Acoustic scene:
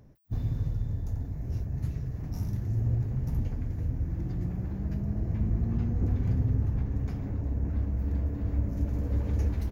bus